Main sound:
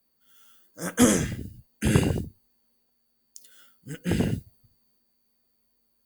throat clearing